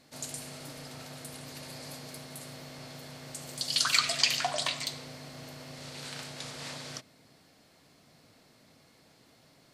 Some files were normalized and some have bass frequencies rolled off due to abnormal wind noise.